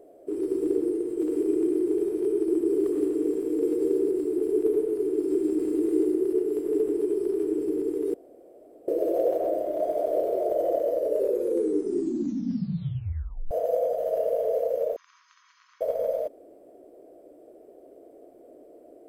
Picture the great cacophony of the 2001 intermission and the monolith sound, well there you go.